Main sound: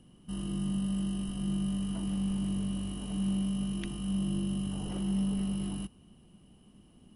singing